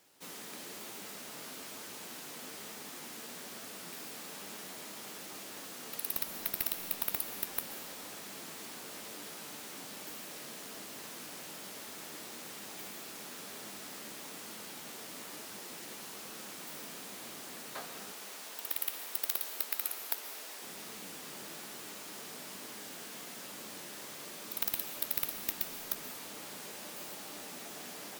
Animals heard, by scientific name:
Barbitistes obtusus